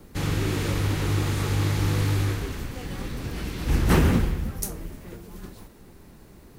Sounds recorded whilst boarding the Budapest metro.